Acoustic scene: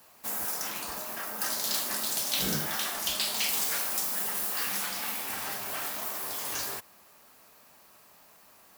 restroom